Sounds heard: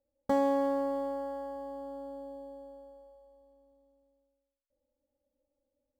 acoustic guitar, guitar, plucked string instrument, musical instrument, music